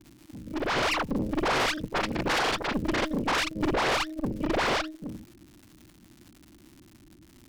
Create a new audio track.
Generate > 3 Tones with parameters :
Sawtooth, 493Hz, amplitude : 1, 1s
Sawtooth, 440Hz, amplitude : 1, 1s
Sawtooth, 293Hz, amplitude : 1, 1s
The length of the audio track is now 3secondes.
Apply a Phaser effect with parameters :
Stages : 2, LFO (Hz):0.4, LFO (Deg):0,Depth:100,Feedback:0%
From 0.00s to 0.50s of the track, apply Fade In effect.
From 2.50s to the end of the track, apply Fade Out effect.
Use "Change Tempo" on the track : set Length -> To : 5s
From 1.50s 3.50s of the track, apply a Phaser effect with parameters :
Stages : 24, LFO (Hz):0.1, LFO (Deg):50,Depth:180,Feedback:80%
Normalize.
Sawtooth, Audacity, Effect, SwapGun, Phaser